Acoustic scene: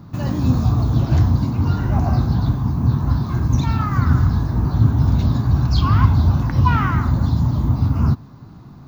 park